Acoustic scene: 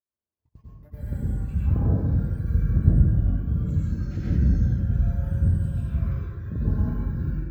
park